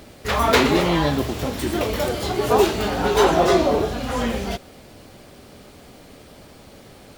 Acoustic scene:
restaurant